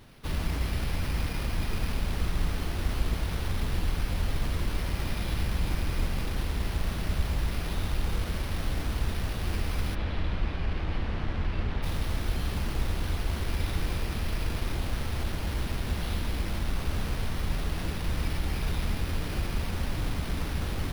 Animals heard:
Blue-headed Vireo, Dark-eyed Junco